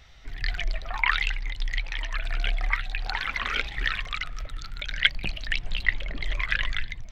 paddling in lake lbj 08232013 1
Noises recorded while paddling in lake LBJ with an underwater contact mic